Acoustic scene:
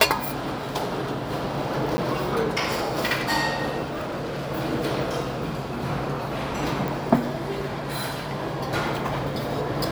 restaurant